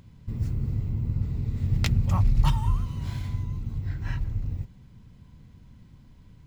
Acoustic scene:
car